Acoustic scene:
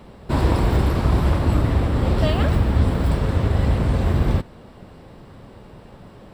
residential area